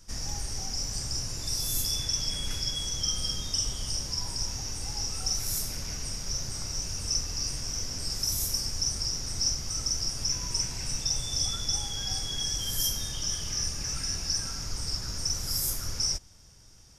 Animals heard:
Amazonian Grosbeak, Black-faced Antthrush, Buff-breasted Wren, Hauxwell's Thrush, Plain-winged Antshrike, Ruddy Pigeon, Screaming Piha, Thrush-like Wren, White-throated Toucan, unidentified bird